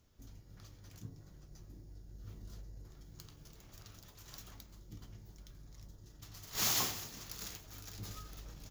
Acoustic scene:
elevator